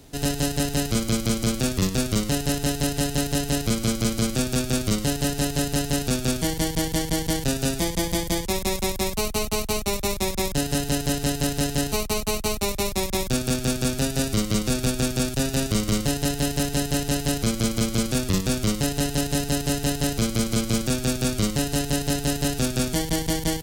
Lost Moon's -=- Miners Task
8bit bass line kind of wonky but with a few catch's
blix, chip